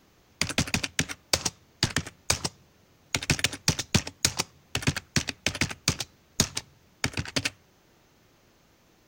Keyboard typing numbers
computer, keyboard, numbers, typing